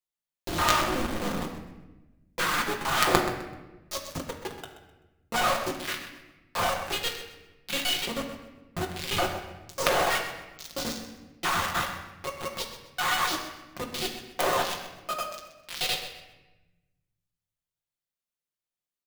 Glitch sound FX that intensify as time progresses.